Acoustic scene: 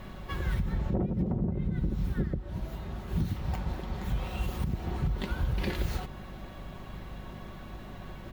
residential area